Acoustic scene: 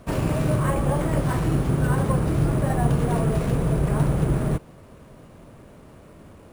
subway